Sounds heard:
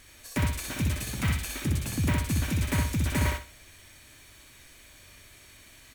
drum kit, percussion, musical instrument, music